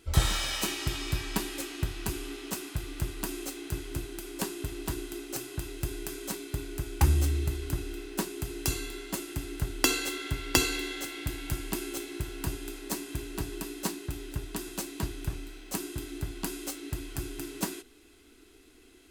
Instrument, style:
drum kit, latin